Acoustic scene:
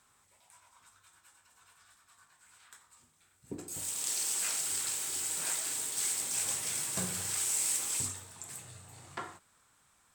restroom